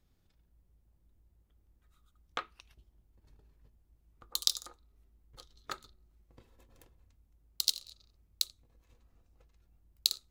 Little pills splay out onto a wooden desk. The act of picking up the pills and being dropped in has also been recorded.
Equipment: SD552 & Sennheiser MKH50